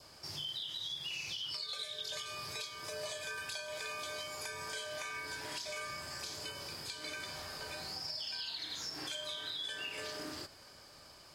Cowbell, crickets, and birds calling. Matched Stereo Pair (Clippy XLR, by FEL Communications Ltd) into Sound Devices Mixpre-3. Recorded at Mudá (Palencia province, north Spain).